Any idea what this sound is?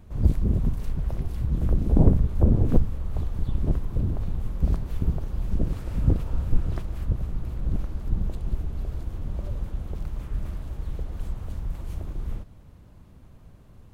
Walking from NJIT parking deck to Kupfrian Hall on campus.
newark, sidewalk, city, njit, ambience